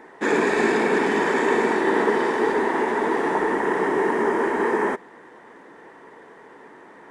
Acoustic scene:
street